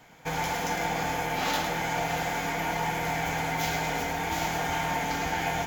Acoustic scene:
restroom